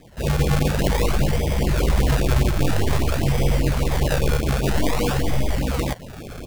Multi-sampled sound using Ableton Live and Synaptiq effects
Effects, Sample, Texture